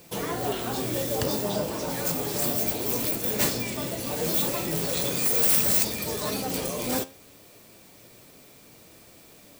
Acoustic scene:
crowded indoor